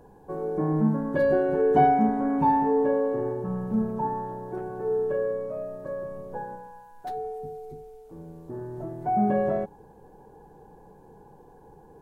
Debussy Arabesque no 1 clip 3
A short clip of a student practicing a section of Debussy's Arabesque no 1 on a Roland Digital Piano. You also hear the sound of a creaking piano bench.
classical, music, piano, practicing